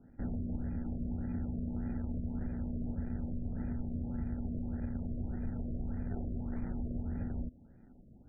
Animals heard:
Black-throated Green Warbler, Swainson's Thrush